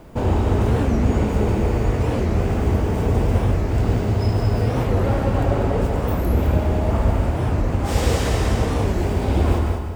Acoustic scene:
subway station